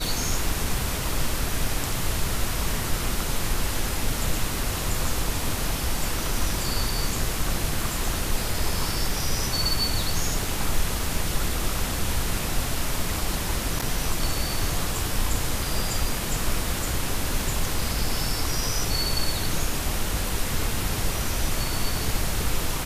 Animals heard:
Black-throated Green Warbler